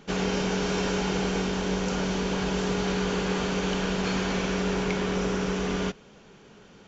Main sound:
pump